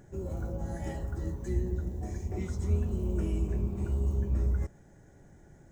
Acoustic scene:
car